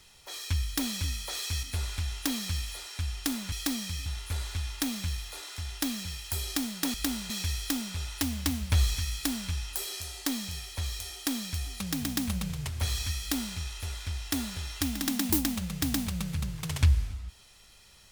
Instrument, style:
drum kit, rock